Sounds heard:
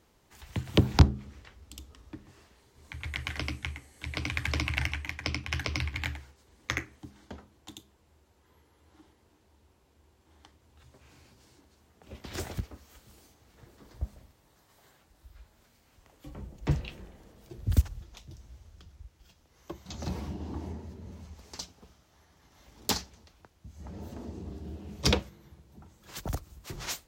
keyboard typing, wardrobe drawer open close